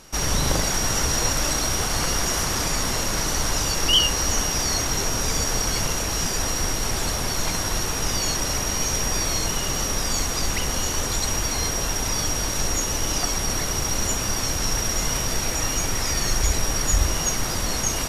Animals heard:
Kikuyu White-eye